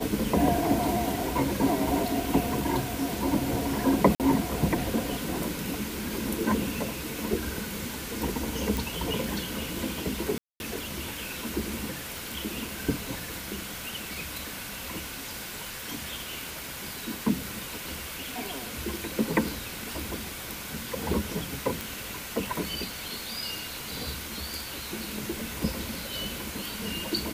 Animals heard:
Little Bee-eater